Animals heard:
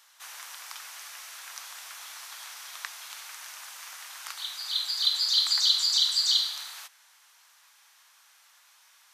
Ovenbird